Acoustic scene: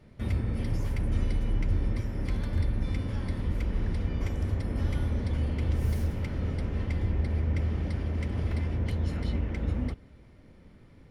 car